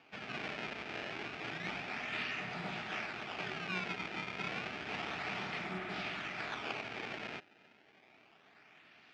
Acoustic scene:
restaurant